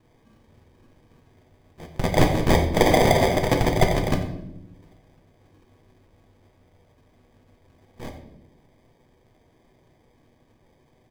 Punarinta, laulu / Robin, redbreast, clear song, singing in a quiet environment, parabolic mic (Erithacus rubecula)
Punarinnan puhdasta, kirkasta laulua hiljaisessa ympäristössä. Äänitetty peilimikrofonilla. (Erithacus rubecula)
Äänitetty / Rec: Analoginen nauha, Nagra, Peilimikrofoni / Analog tape, Nagra, Parabolic mic
Paikka/Place: Suomi / Finland / Liljendal
Aika/Date: 1973
Bird, Birds, Birdsong, Field-recording, Finland, Finnish-Broadcasting-Company, Linnunlaulu, Linnut, Lintu, Luonto, Nature, Punarinta, Resbreast, Robin, Soundfx, Suomi, Tehosteet, Yle, Yleisradio